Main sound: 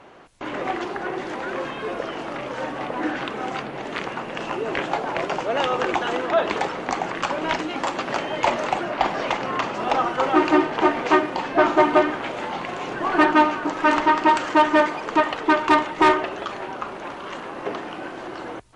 horn honk